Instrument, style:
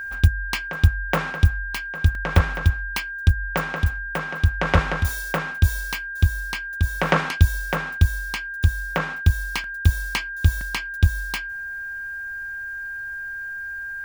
drum kit, rock